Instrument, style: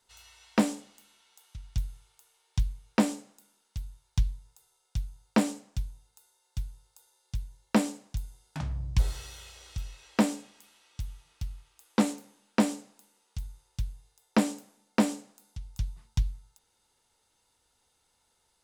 drum kit, rock